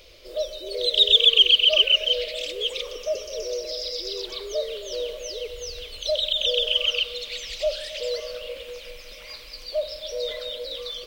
Linnunlaulu, lintuja metsässä / Birdsong, lots of birds singing lively in the woods in the spring, e.g. redwing, cuckoo, other birds in the bg
Linnut laulavat vilkkaasti metsässä, kevät, paljon lintuja, mm. punakylkirastas, käki. Muita lintuja taustalla.
Paikka/Place: Suomi / Finland / Kitee, Kesälahti
Aika/Date: 16.05.2002
Birds, Yle, Yleisradio, Linnut, Finland, Nature, Spring, Soundfx, Finnish-Broadcasting-Company, Field-Recording, Birdsong, Tehosteet, Linnunlaulu, Luonto